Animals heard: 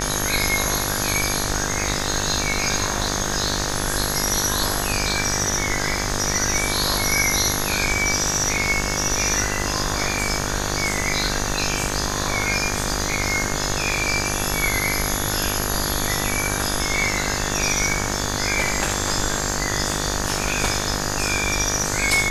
Amazonian Barred-Woodcreeper, Dull-capped Attila, Spix's Guan, White-necked Thrush